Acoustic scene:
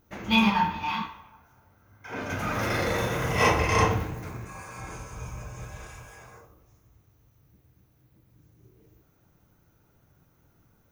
elevator